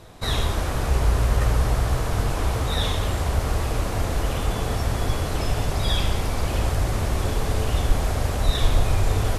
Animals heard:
Northern Flicker